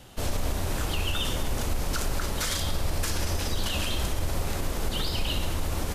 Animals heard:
Red-eyed Vireo